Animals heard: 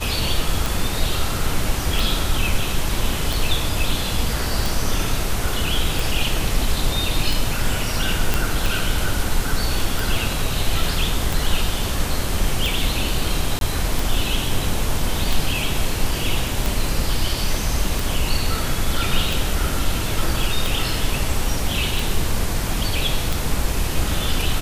American Crow, Black-throated Blue Warbler, Eastern Wood pewee, Red-eyed Vireo, Song Sparrow